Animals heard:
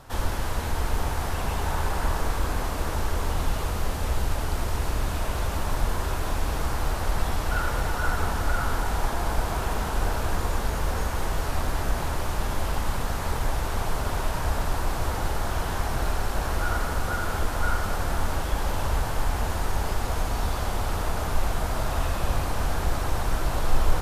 American Crow